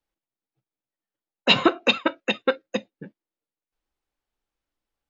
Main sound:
cough